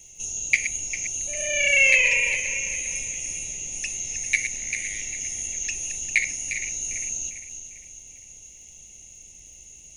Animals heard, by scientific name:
Leptodactylus podicipinus, Physalaemus albonotatus, Pithecopus azureus